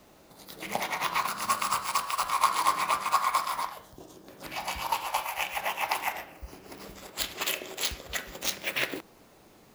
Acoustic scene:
restroom